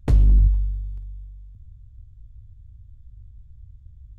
mixed basses together